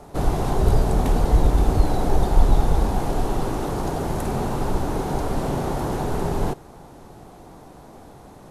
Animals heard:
Red-winged Blackbird